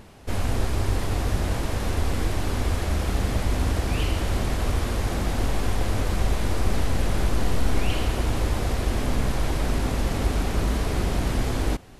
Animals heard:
Great Crested Flycatcher